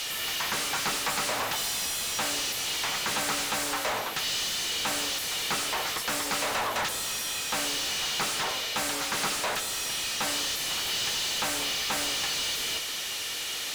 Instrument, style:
drum kit, rock